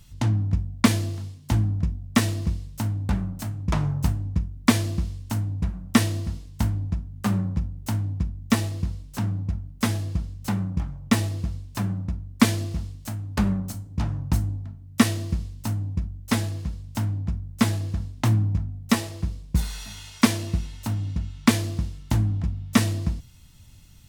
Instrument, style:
drum kit, rock